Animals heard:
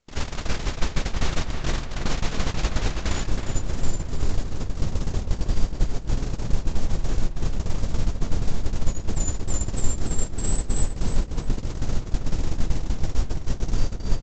Black-throated Green Warbler, Golden-crowned Kinglet